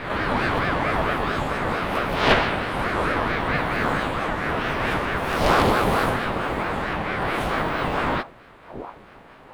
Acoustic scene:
crowded indoor